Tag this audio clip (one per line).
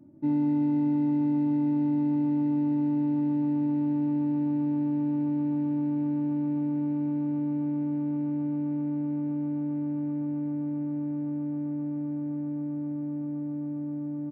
Fade-Out
Note
Fade
Drone
Out
Synth
Pad
D